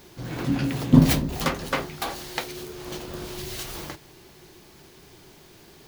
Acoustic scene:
elevator